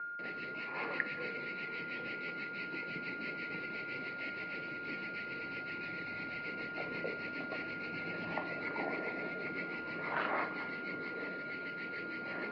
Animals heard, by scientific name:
Cicada orni